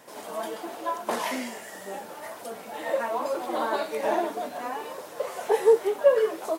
Sound from a coffee shop.
background, coffee